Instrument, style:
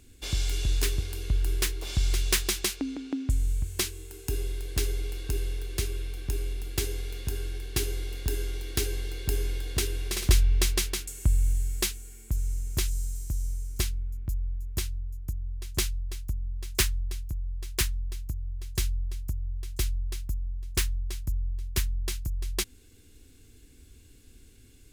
drum kit, rock